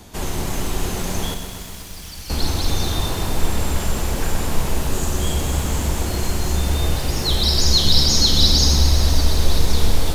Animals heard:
Black-and-white Warbler, Black-capped Chickadee, Chestnut-sided Warbler, Common Yellowthroat